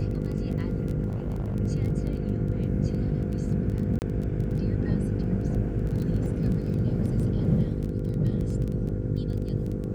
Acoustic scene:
subway